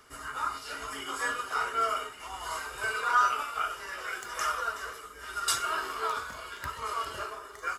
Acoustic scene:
crowded indoor